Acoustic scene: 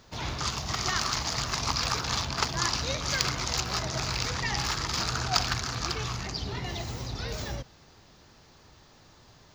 park